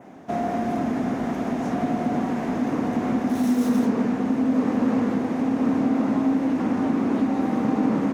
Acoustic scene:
subway